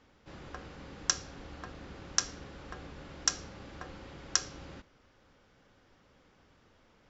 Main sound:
valve